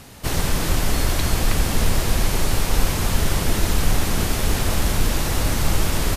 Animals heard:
Black-throated Green Warbler